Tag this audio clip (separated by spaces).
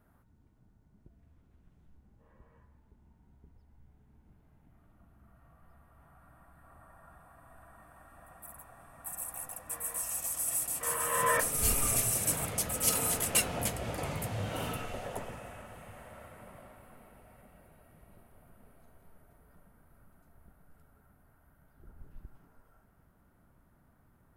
Metro Lightrail Field-Recording